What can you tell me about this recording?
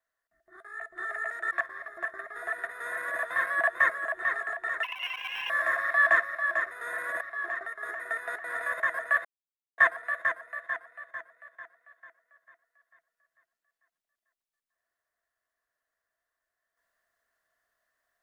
Skidding Scream 90bpm
My brother shouting into a tin can
gated, loop, Scream